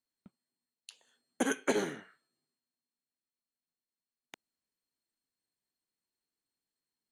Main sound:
cough